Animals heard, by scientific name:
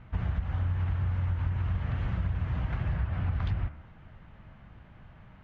Neotibicen lyricen